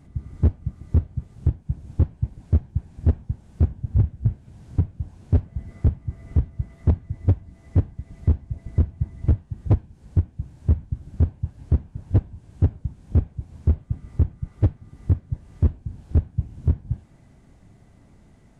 Irregular Heartbeat
Real heartbeat of a sixteen year old male (tall slender build). It is irregular, fast, and loud. This one minute cassette tape recording was done with a microphone on the chest over the tricuspid valve region near the left sternal border.
heart, heart-beat, irregular